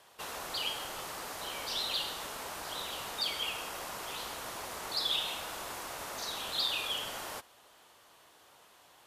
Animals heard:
Red-eyed Vireo